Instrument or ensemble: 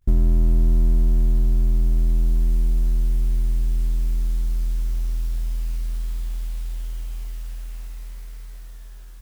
fm piano